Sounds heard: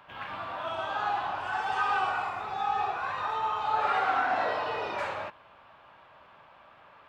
cheering, human voice, shout, human group actions